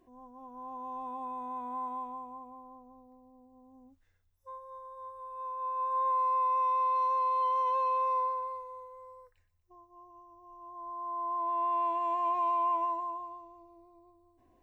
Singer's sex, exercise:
male, long tones